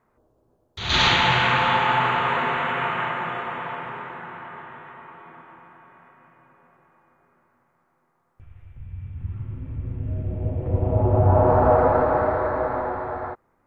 Horror pack 1
Some sounds to horror movie
crepy, evil, monster